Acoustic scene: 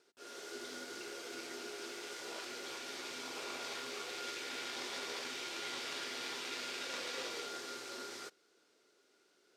restroom